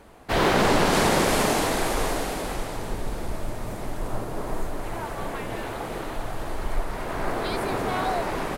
I made a few attempts to simulate a stereo beach scene. On this one I think I did a slight stereo delay that didn't seem to do much.
ambient, beach, field-recording, ocean, summer, surf, waves